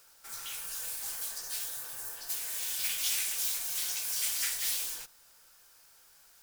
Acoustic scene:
restroom